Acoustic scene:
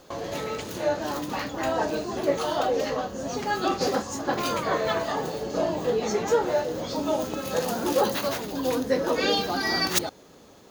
crowded indoor